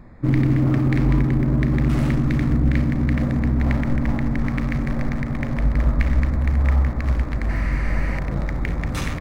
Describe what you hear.
Balloon burst 2 at NationalTheatret Stasjon, Oslo
More on the location can be found at my Acoustic Engineering Blog where I also do an acoustic analysis of the balloon burst. The first major reflection in this recording was very slightly clipped.
balloon, burst, flutter-echo, norway, oslo, sound-sculpture, train-station